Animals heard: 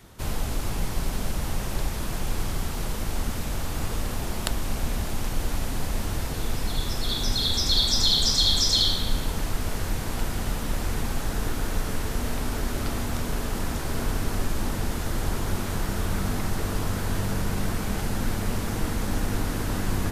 Ovenbird